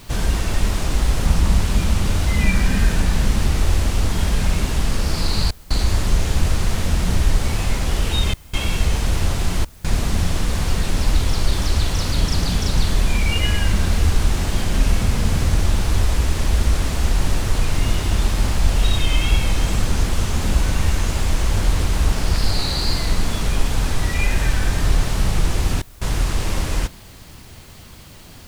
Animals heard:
Ovenbird, Pine Warbler, Wood Thrush